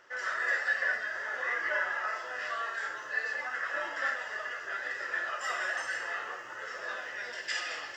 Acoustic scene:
crowded indoor